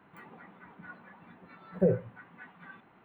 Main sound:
sigh